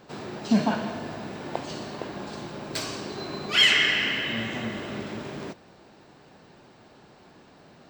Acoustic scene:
subway station